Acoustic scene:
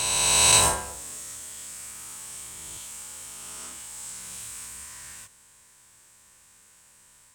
kitchen